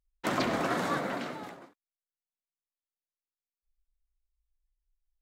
This is a field recording of the entrance of MACBA museum of Barcelona. There are a lot of skaters. Micro: AUDIO-TECHNICA condenser (mono) AT835b in a DAT SONY TCD-D7. Edit: PROTOOLS. Place: Macba, Barcelona, Catalonia, Spain.
macba, skateboarding, skate